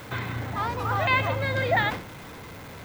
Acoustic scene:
residential area